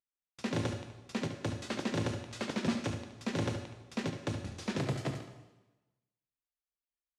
break beats loops 170